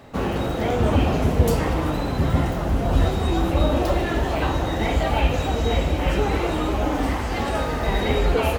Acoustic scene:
subway station